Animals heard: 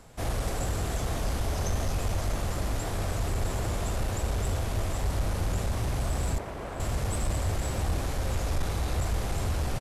Black-capped Chickadee